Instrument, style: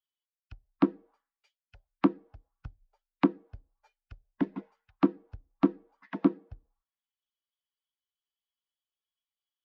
drum kit, rock